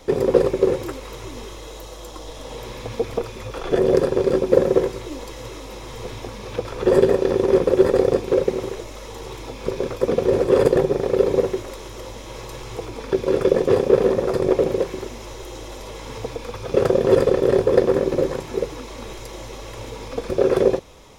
coffee machine ending
Sound of a coffee machine
Kaffeemaschine